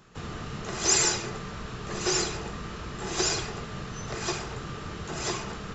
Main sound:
slide rail